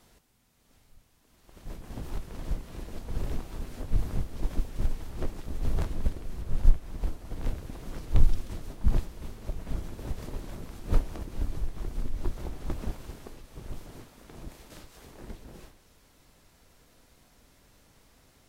Slow Blanket Shaking
fluff, bed, fabric, pillow, fluffing, blanket, shaking, shake